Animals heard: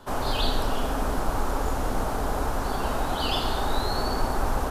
Eastern Wood pewee, Red-eyed Vireo, Scarlet Tanager